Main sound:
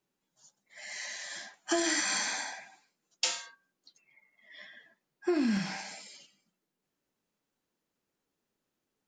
sigh